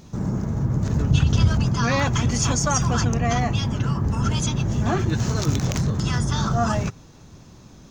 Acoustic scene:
car